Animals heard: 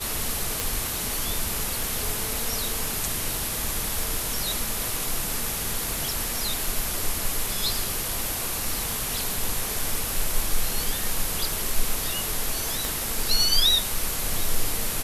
Hawaii Amakihi, House Finch, Warbling White-eye